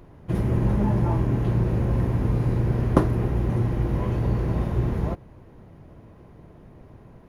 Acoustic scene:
subway